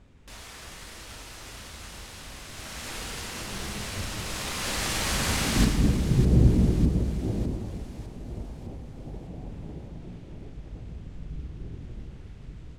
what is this
Thunder and Rain 2
Storm, Thunder